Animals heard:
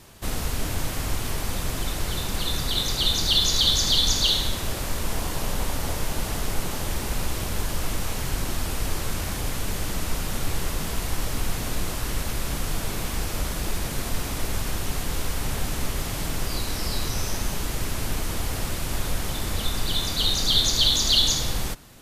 Black-throated Blue Warbler, Ovenbird